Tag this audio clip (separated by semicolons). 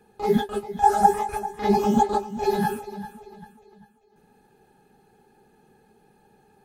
multisample; loop; vocoded; vocal